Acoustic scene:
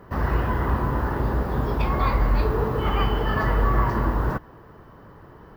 residential area